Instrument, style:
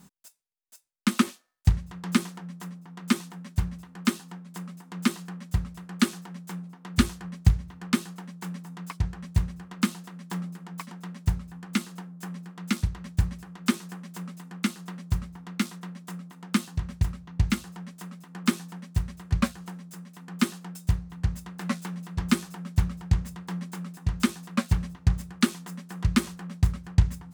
drum kit, rock